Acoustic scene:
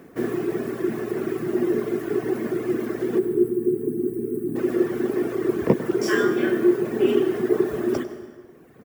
subway